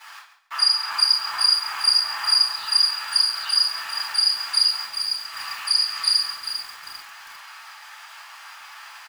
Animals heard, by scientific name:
Gryllus campestris